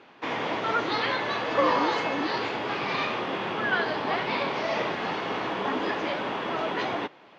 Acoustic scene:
residential area